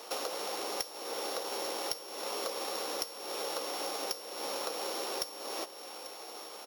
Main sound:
valve